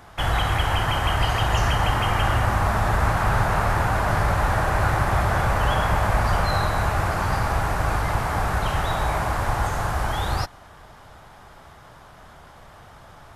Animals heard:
Gray Catbird, Northern Cardinal